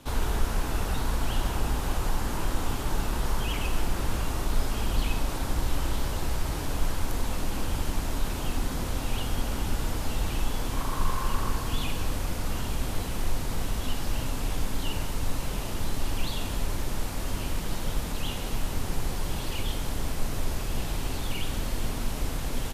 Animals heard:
Hairy Woodpecker, Red-eyed Vireo